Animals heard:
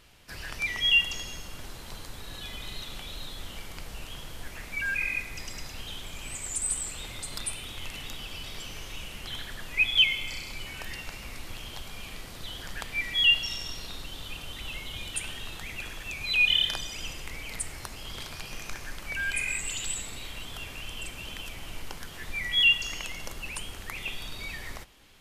Bay-breasted Warbler, Black-throated Blue Warbler, Eastern Chipmunk, Rose-breasted Grosbeak, Veery, Wood Thrush